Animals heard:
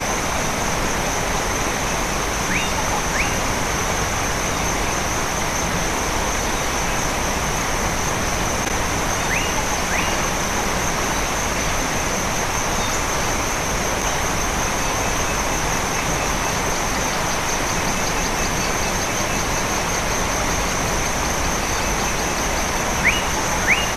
Slate-colored Boubou